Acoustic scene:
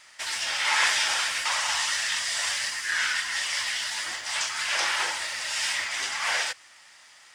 restroom